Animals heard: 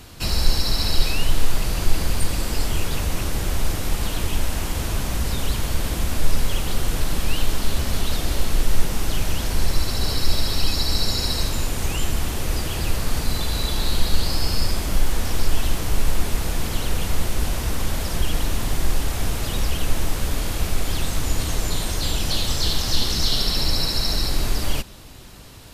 Black-throated Blue Warbler, Blackburnian Warbler, Great Crested Flycatcher, Ovenbird, Pine Warbler, Red-eyed Vireo